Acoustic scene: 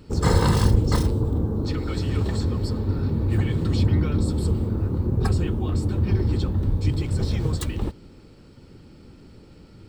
car